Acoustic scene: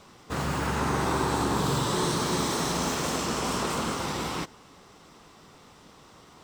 street